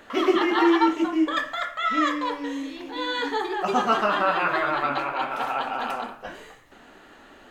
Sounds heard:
laughter, human voice